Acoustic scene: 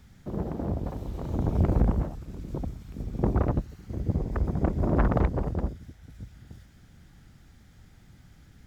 park